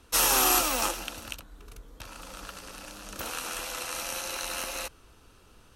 electric drill various speeds
power, tool, machine